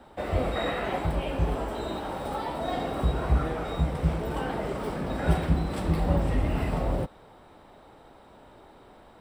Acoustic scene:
subway station